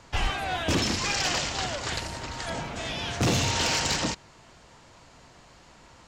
Pentecost1-Police-Crowd-Church-Explosion
I recorded this to use as a sound effect in a play called "Pentecost". The sounds I recorded were made by a college class in a theatre. I used a Crown SASS to make this recording. Here it is mixed with a sound clip from Syna-Max called War with other sounds as well to create the finished effect for the part of the play where the painting explodes. I also have just the crowd noise on here. After that the police jumed through the wall and started shooting people and I played a sound by Matt_G called m240.